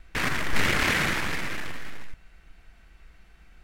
a synthetic sounding lighting strike created with the Bristol Moog Mini emulation and slightly post processed in Audacity.
There are 3 different ones to add some variations.
striking, lightning, sound